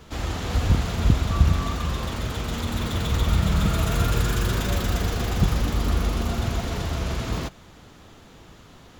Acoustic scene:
street